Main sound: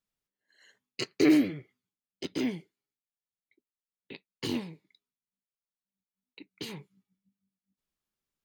throat clearing